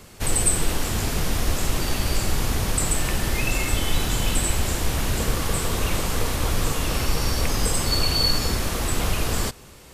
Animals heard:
Black-throated Green Warbler, Eastern Chipmunk, Hermit Thrush, Red-eyed Vireo, Yellow-bellied Sapsucker